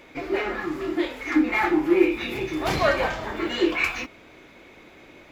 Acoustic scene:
elevator